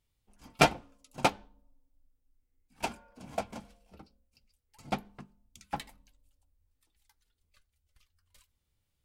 soda cans in fridge
My handling soda cans in a fridge - picking up and setting down, pushing aside, bumping each other.
soda, can, cans